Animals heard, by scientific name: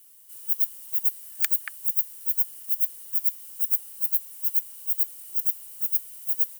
Platycleis intermedia